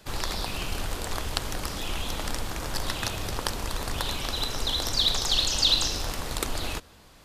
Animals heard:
Ovenbird, Red-eyed Vireo